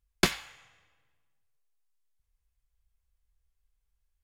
several snares with reverb.
snare, clap, reverb